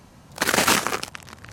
Icy snow in Sweden.
Recorded with Sennheiser MKH 416.
foley, footstep, footsteps, ice, snow, walk